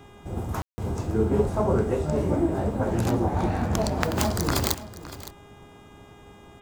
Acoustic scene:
crowded indoor